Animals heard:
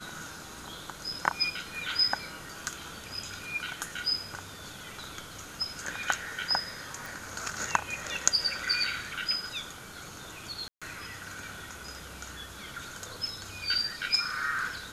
Apapane, Hawaii Akepa, Omao